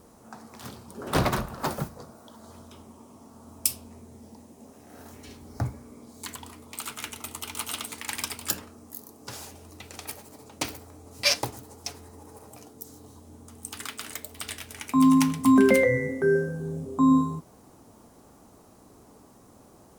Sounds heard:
door open close, keyboard typing, phone ringing